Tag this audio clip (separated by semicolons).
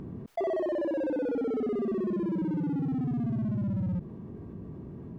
faster; score; bleep; high; computer; high-score; beep; descending; bloop